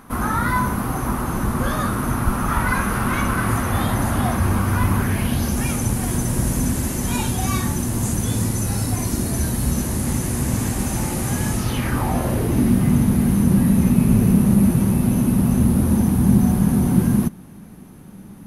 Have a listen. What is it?
raw weirdbirdnoise
Raw unedited recording of weird bird recorded with DS-40.